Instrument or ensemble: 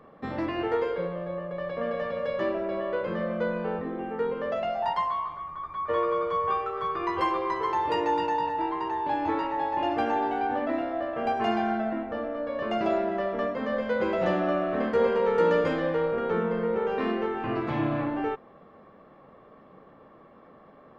solo piano